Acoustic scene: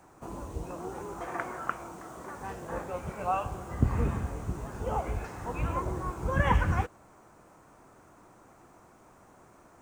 park